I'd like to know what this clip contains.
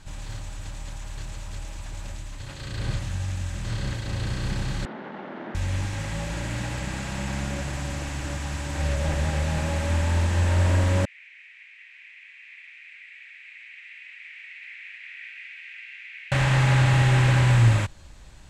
Reault 19 driving 2
Additon to the other recording, contains start / stop / idle and some more acceleration through gears and coast down to idle.
19, Renault, driving, hard, revs